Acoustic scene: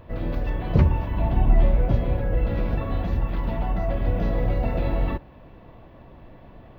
car